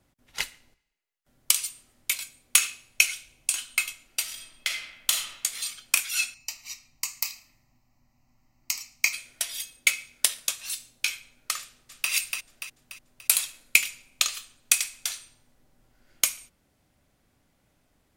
Sound Design Sword Clanging edited
Recorded myself and my roommate sparring with daggers, all of our sounds are removed and it is only the clashing of the weapons. Enjoy.